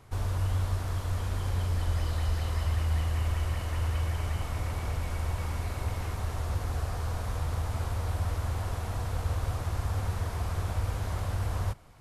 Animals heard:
Northern Cardinal, unidentified bird